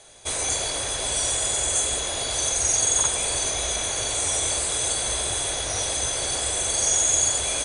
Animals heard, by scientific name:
Phyllomedusa distincta